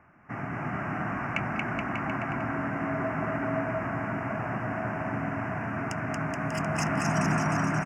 A marching band playing recorded about a block away. Recorded on a MacBook.
Band, MacBook, Marching